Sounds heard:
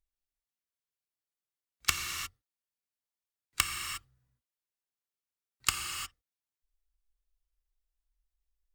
scissors, domestic sounds and home sounds